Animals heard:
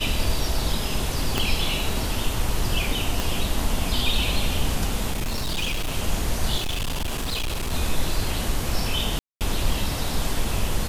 Chestnut-sided Warbler, Red-eyed Vireo, Winter Wren